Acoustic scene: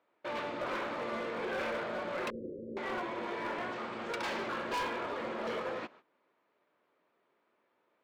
restaurant